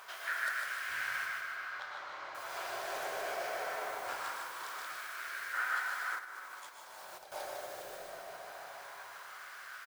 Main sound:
mosquito